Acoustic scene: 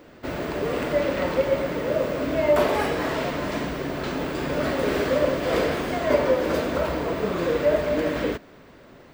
restaurant